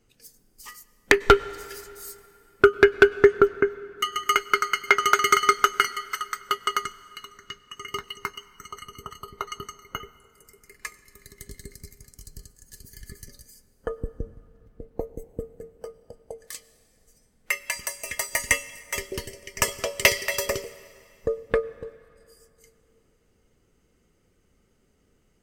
metal coffee cup clangs
me hitting a large metal coffee cup to create some loud clanging noises. this was recorded indoors at my desk.
steel, metallic, hit, impact, cup